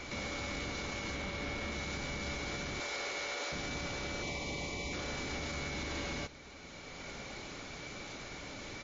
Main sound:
pump